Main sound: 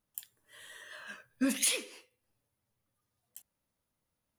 sneeze